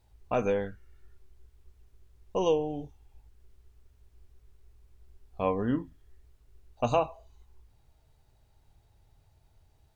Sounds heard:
laughter, human voice